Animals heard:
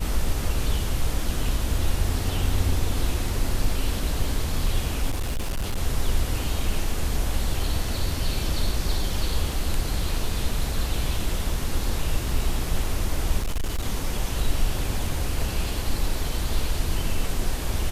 Blue-headed Vireo, Ovenbird, Pine Warbler, Red-eyed Vireo